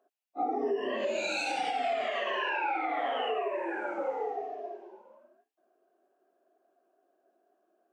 Powering down your futuristic vehicle... or robot? I dunno. This one has more mid range and is a balance of ver.1 and ver.2.